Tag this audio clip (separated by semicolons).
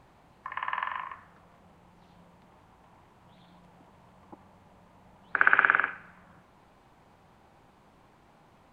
drum; drumming; woodpecker; xy